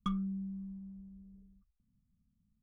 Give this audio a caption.
SanzAnais 55 G2 lg
a sanza (or kalimba) multisampled